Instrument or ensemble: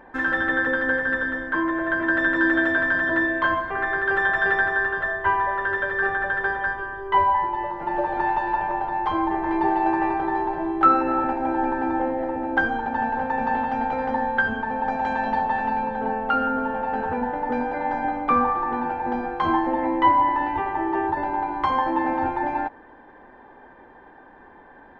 solo piano